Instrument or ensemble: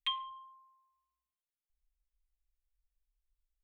xylophone